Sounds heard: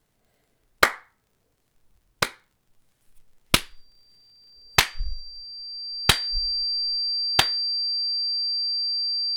clapping, hands